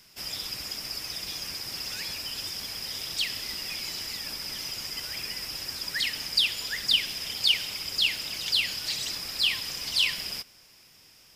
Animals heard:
Black-backed Puffback